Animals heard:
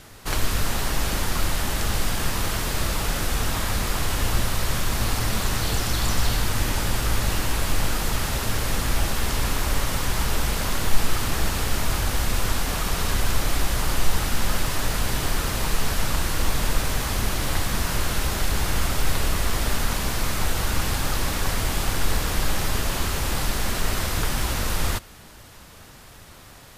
Ovenbird